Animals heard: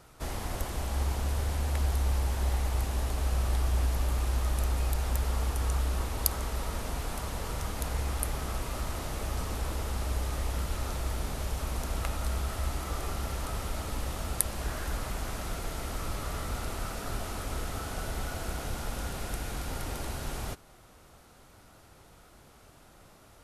Canada Goose